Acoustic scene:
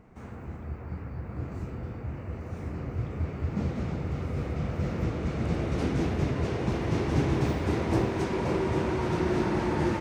subway station